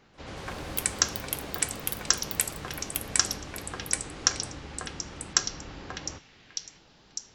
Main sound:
valve